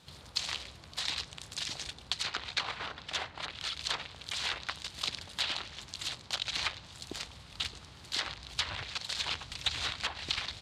walk autumn leaves
Walk through the autumn leaves.
Recorded 2012-10-13.
Autumn, city, leaves, noise, town, trees, walk